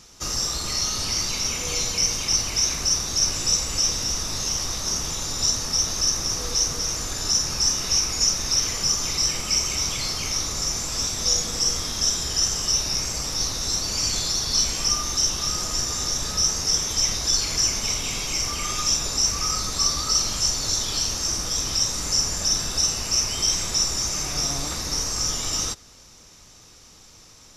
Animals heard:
Bluish-fronted Jacamar, Chestnut-winged Foliage-gleaner, Undulated Tinamou, White-winged Becard, unidentified bird